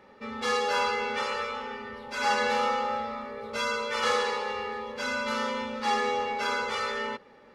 111013 - Sirmione - Kirchenlaeuten
field recording of the church bell in Sirmione.
field-recording, bell, church